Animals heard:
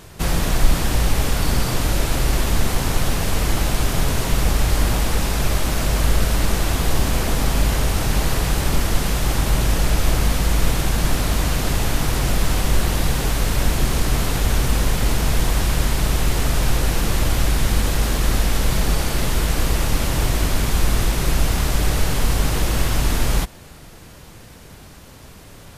Black-throated Green Warbler